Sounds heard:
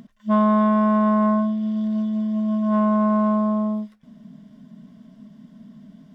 wind instrument and woodwind instrument, musical instrument, music